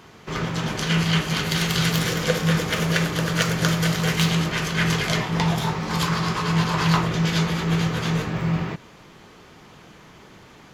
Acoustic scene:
restroom